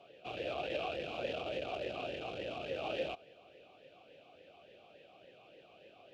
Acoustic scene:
subway